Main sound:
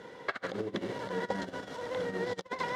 mosquito